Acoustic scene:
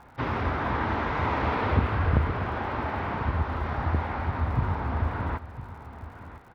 street